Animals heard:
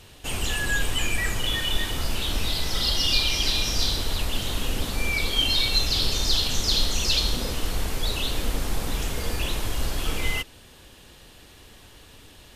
Black-and-white Warbler, Hermit Thrush, Ovenbird, Red-eyed Vireo